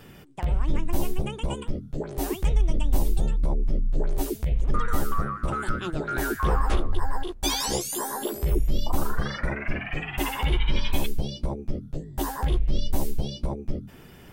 I created these Drum Beat/loops using my Yamaha PSR463 Synthesizer, my ZoomR8 portable Studio, Hydrogen, Electric Drums and Audacity. I'm sorry but Roland is DEAD... I killed him. It was an accident.